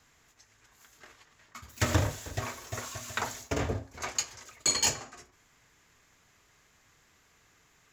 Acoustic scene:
kitchen